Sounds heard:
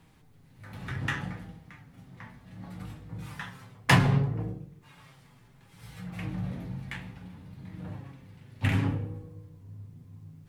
sliding door, door, domestic sounds and home sounds